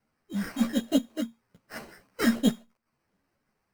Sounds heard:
giggle, laughter, human voice